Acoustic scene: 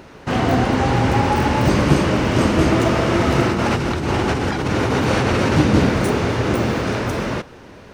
subway station